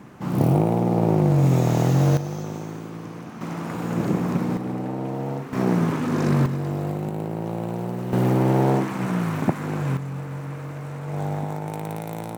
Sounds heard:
traffic noise and roadway noise, motor vehicle (road), vehicle